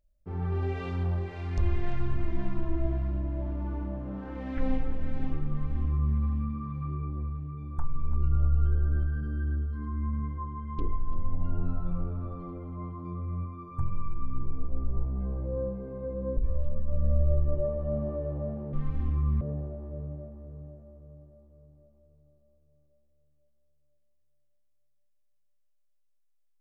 epic ambient track
simple track made with Fl Studio 20
It's an ambient track in a style that will be called "proto-dungeon synth"
ambient, barbarian, cry, dungeon, warrior